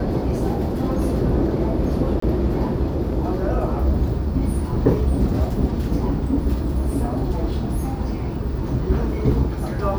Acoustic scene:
subway